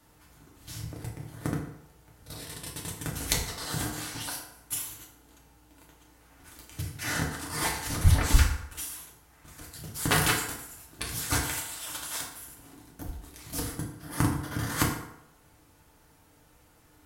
Flipping Through A Book
flipping through a novel
recorded with a zoom mic
book, flip, reading, turn